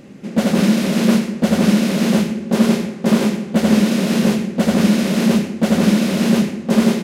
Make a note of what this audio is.
Military Snaredrum
Snare drum rolls with military attitude / marching soldiers (also loopable, respective markers within the wave file)
Created with Native Instruments Battery 4 and a lot of reverb
drum, loop, marching, military, snaredrum